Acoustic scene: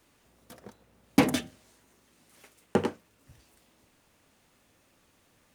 kitchen